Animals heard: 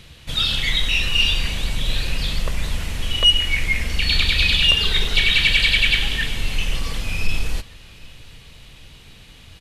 Apapane, Iiwi